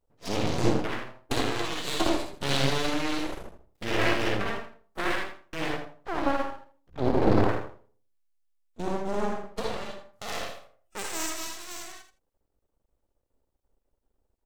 HAPPY BIRTHDAY REMASTERED
fart, flatulence, happy-birthday, comedy